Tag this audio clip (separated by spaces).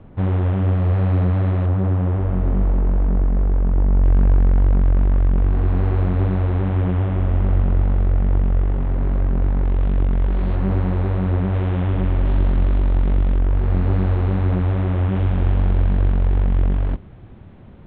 3 nordlead